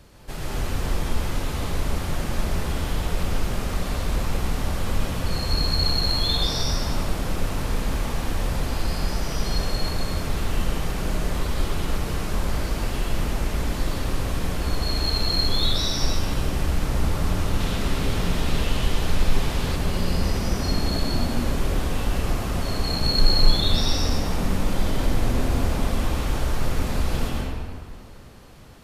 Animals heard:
Black-throated Green Warbler, Red-eyed Vireo